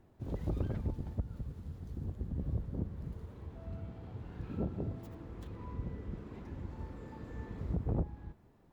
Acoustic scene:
park